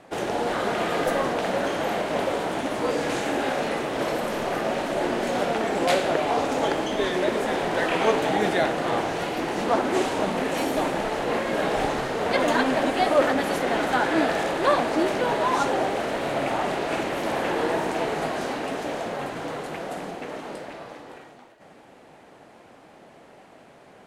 Ben Shewmaker - Busy Omiya
I recorded this on my 2004 trip to Japan. This is upstairs at Omiya trainstation on a busy Sunday afternoon. I recorded it with my Sony MZ-N707 MD and Sony ECM-MS907 Mic.
people, japan